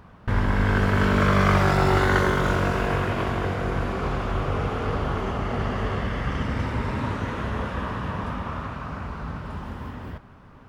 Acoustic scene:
street